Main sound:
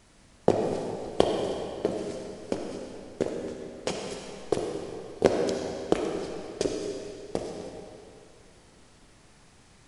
footsteps